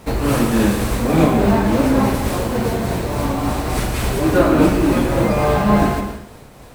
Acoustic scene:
cafe